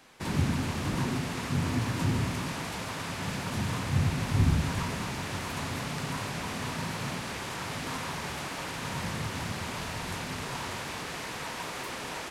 Rain and thunder 2
Heavy rain and thunder